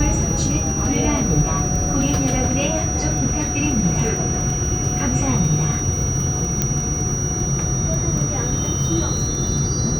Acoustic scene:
subway